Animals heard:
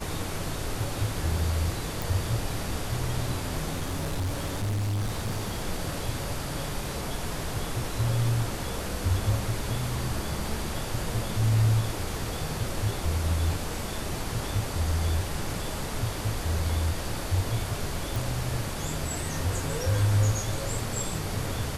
Chestnut-capped Brushfinch